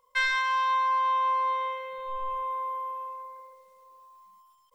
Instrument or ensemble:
psaltery